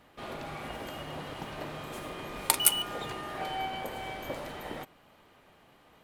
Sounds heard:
walk and footsteps, subway and metro and underground, rail transport, vehicle